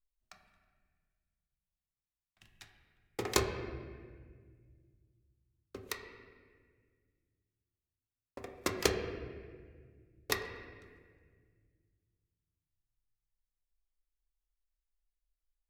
phone hotel pickup, put down various
phone, hotel